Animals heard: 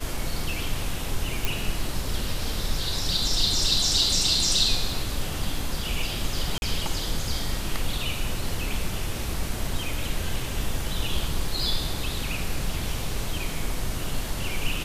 Ovenbird, Red-eyed Vireo